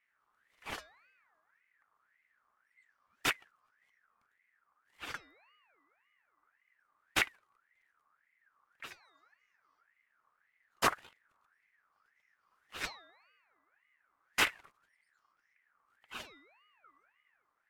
I made this recording by using a metal shovel and ramming it into the icy snow. The snow has been around for a couple months now and has been rained on and turned to tiny ice crystals. It sounds like it could be sand, grainy dirt or rock dust.